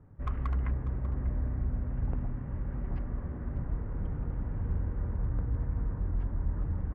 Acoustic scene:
car